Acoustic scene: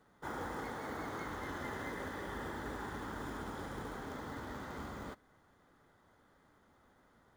street